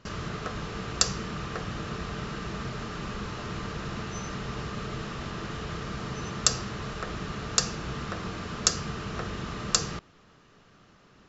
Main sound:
valve